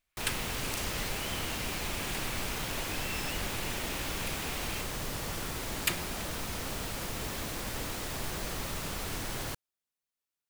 Opening and closing a door